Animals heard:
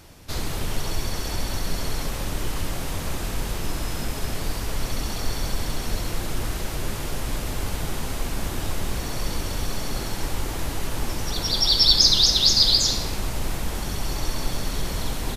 Black-throated Green Warbler, Chestnut-sided Warbler, Dark-eyed Junco, Ovenbird